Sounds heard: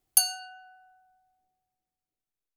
glass